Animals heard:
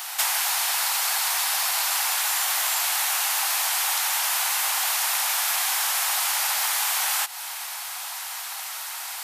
Dark-eyed Junco, Golden-crowned Kinglet